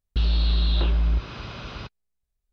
A steam pisten sound.
industrial, robotic, mechanical, machinery, factory, pisten, machine, robot